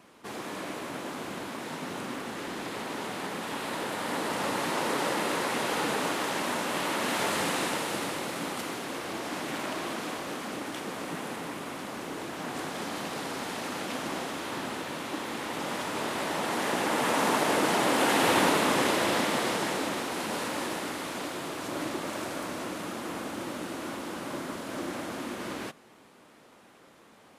4meter from seashore
h4n X/Y
sea, wind